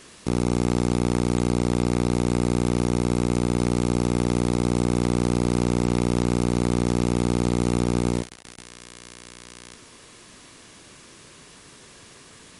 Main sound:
power drill